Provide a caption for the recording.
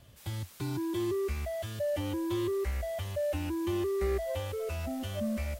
Lost Moon's -=- Anti Gravity Burial
2013, 8bit, blix, chip, cosmic, laboratory-toy-toons, nintendo-sounding